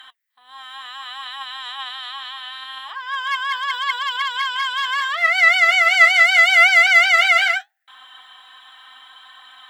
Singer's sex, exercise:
female, long tones